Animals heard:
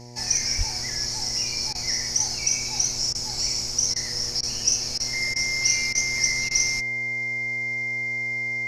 Black-tailed Trogon, Gray-fronted Dove, Hauxwell's Thrush, Long-billed Woodcreeper, unidentified bird